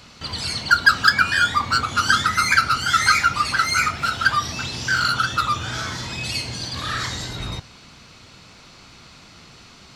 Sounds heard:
bird, wild animals, animal